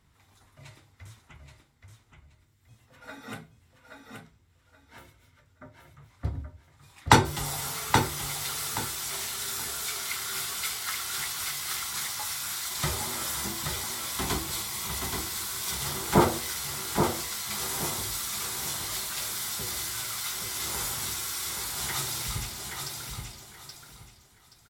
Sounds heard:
running water, wardrobe drawer open close